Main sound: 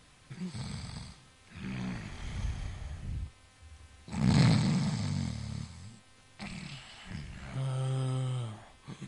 snoring